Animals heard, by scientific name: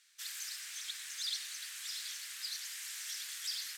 Metaplastes ornatus